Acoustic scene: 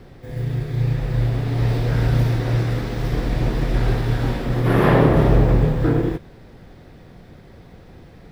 elevator